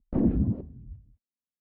pulse rifle 1
more of my lazer gun collection I made using fl studio. Trust me ....You're gonna WANT these ;)
sci-fi, weapons